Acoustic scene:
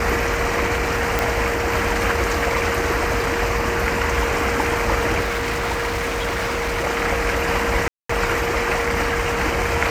park